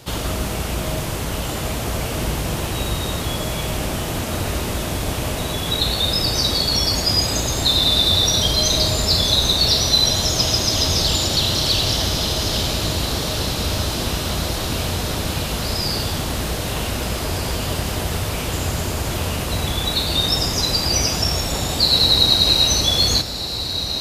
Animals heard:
Black-capped Chickadee, Eastern Wood pewee, Ovenbird, Red-eyed Vireo, Winter Wren